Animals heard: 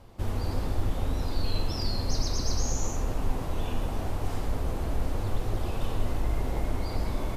Black-throated Blue Warbler, Eastern Wood pewee, Pileated Woodpecker, Red-eyed Vireo